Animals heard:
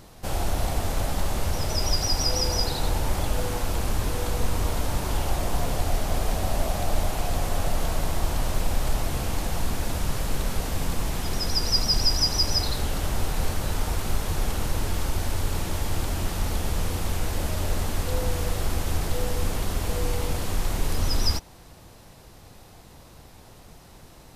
Mourning Dove, Yellow-rumped Warbler